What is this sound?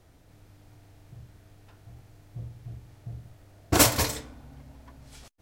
Pop up Toaster
Electric Toaster pops up
Pop, kitchen, toaster, up, boing